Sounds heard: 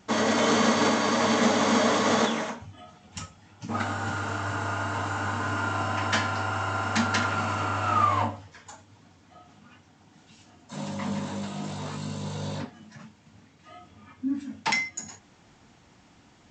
coffee machine, cutlery dishes